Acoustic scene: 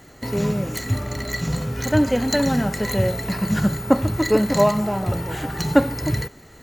cafe